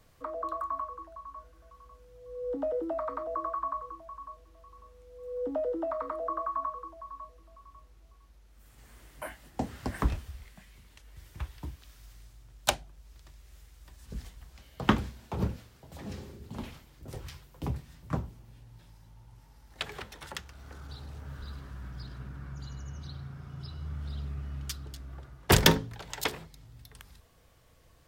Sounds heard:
footsteps, light switch, phone ringing, window open close